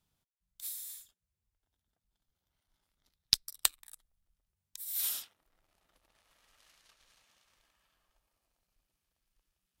Opening Can
Recorded two can / tins with beer
soda, coke, beverage, can, drink, opening, tin